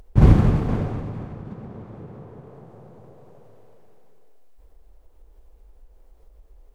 A totally synthetic explosion sound that could be the firing of a large gun instead of a bomb exploding. The reverberant tail is relatively short, in contrast to many others in this pack. Like the others in this series, this sound is totally synthetic, created within Cool Edit Pro (the ancestor of modern-day Adobe Audition).
bomb, gun, good, blast, synthetic